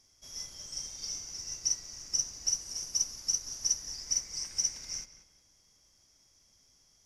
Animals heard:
Amazonian Grosbeak, Black-faced Antthrush, Plumbeous Antbird, Plumbeous Pigeon, Solitary Black Cacique